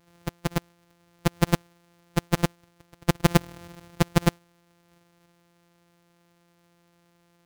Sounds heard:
bird, wild animals, animal